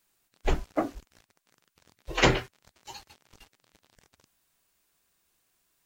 Door opens and close
A sound effect of a door opening and closing
Door-close, Door, Door-open